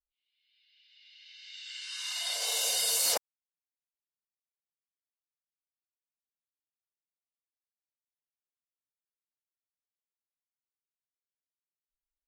Rev Cymb 17
Reverse Cymbals
Digital Zero
cymbal, cymbals, metal